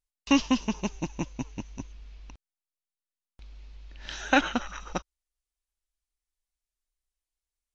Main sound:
laughter